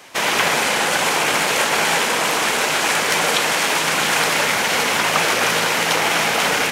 FX - fuente, ornamentacion